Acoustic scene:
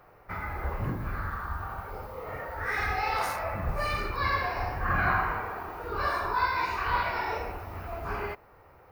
crowded indoor